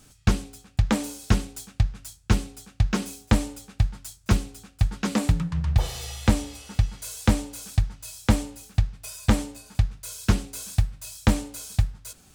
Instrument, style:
drum kit, dance